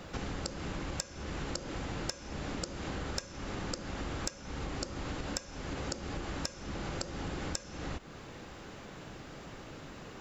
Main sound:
valve